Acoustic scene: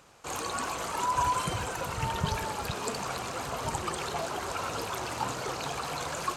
park